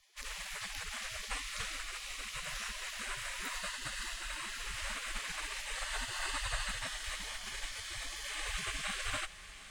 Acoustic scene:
subway station